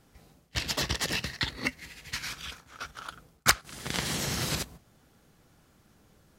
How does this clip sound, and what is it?
Lighting a match. Cleaned with floorfish.